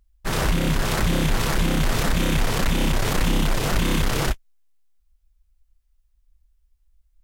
110 BPM, C Notes, Middle C, with a 1/4 wobble, half as Sine, half as Sawtooth descending, with random sounds and filters. Compressed a bit to give ti the full sound. Useful for games or music.
1-shot, bass, digital, dubstep, electronic, Industrial, LFO, notes, porn-core, processed, synth, synthesizer, synthetic, techno, wah, wobble